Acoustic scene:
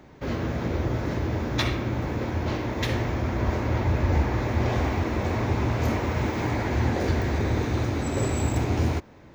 residential area